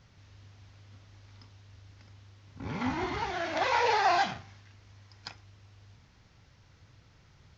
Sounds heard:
zipper (clothing), domestic sounds and home sounds